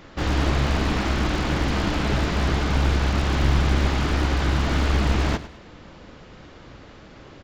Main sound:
fan